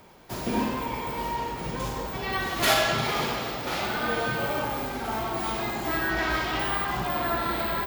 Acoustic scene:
cafe